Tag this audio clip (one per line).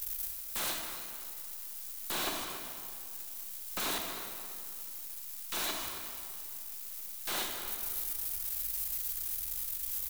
channel
static
change
tv
blips